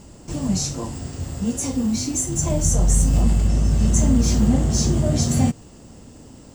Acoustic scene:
bus